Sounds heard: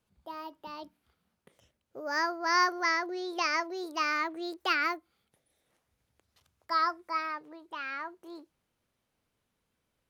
speech, human voice